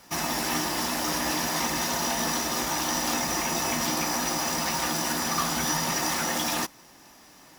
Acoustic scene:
restroom